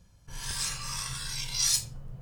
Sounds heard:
cutlery and silverware, domestic sounds and home sounds